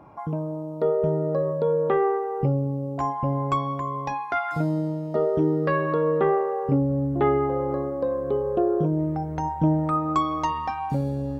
Sweet vibraphone melody over chorus and a little bass. All mixed through Audacity. Romantic reflection or interlude.
Sweet, Cinema, Transition, Interlude, Funky, Film, Loop, atmosphere, Romantic, Ambiance, Vibe